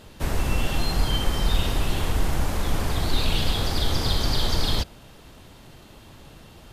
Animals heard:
Hermit Thrush, Ovenbird, Red-eyed Vireo